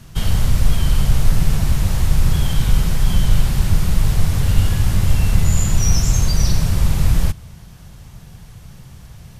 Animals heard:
Blue Jay, Brown Creeper, Hermit Thrush